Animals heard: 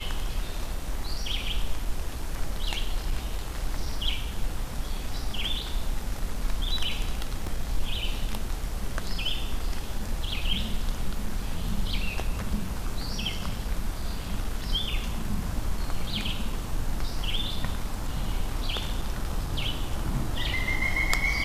Pileated Woodpecker, Red-eyed Vireo